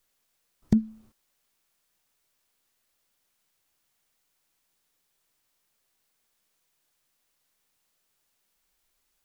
OWI CorkedBottle
cork being pulled out of a bottle
cork, ping, plop, pop, popping